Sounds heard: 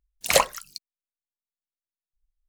splash and splatter, liquid